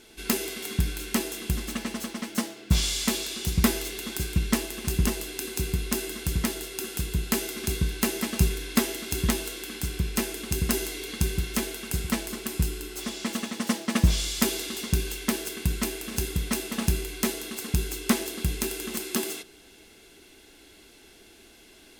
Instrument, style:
drum kit, dance